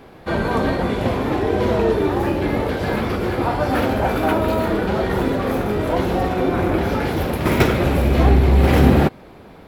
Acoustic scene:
crowded indoor